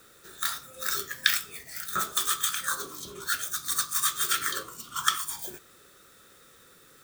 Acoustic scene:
restroom